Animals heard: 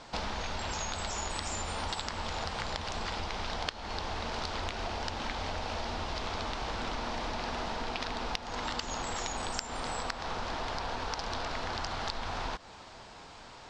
Blackburnian Warbler